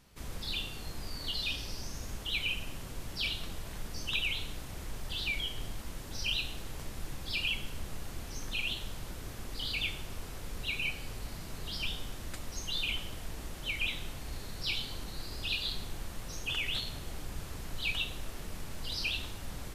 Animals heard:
Black-throated Blue Warbler, Red-eyed Vireo